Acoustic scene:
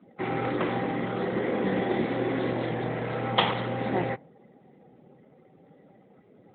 cafe